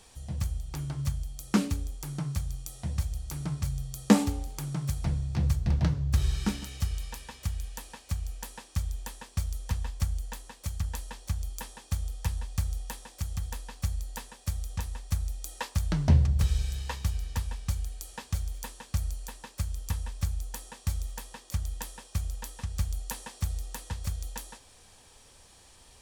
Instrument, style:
drum kit, afrobeat